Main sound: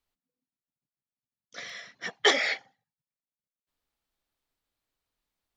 sneeze